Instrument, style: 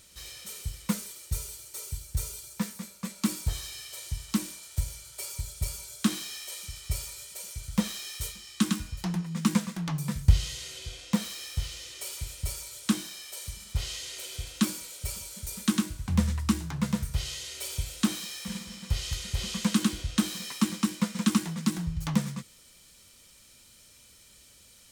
drum kit, hiphop